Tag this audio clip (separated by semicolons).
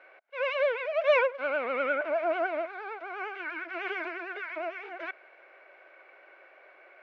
ambience; artificial; aspma-14-results; audio-signal-processing; digital; hps-transformation; mosquito; sms-tools; soundeffect; stochastic